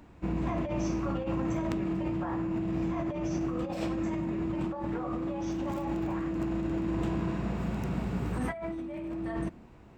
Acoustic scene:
subway